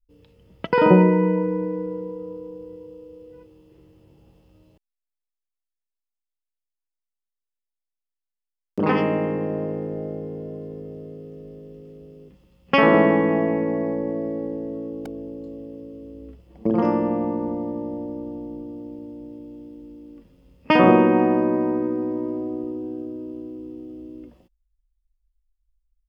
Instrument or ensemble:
electric guitar